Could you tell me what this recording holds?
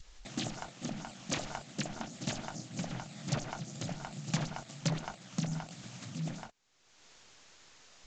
ns monsterfootsteps
A manipulated recording of gravel and walking up wooden stairs to make space themed footsteps